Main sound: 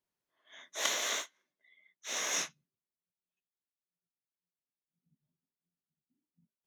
sneeze